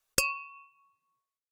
Common tumbler-style drinking glasses being tapped together. Good pitched resonance after hit. Close miked with Rode NT-5s in X-Y configuration. Trimmed, DC removed, and normalized to -6 dB.
glass, resonant, tap, tumbler